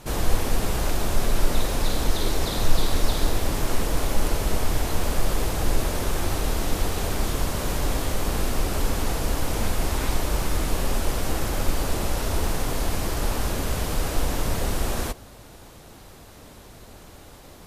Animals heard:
Ovenbird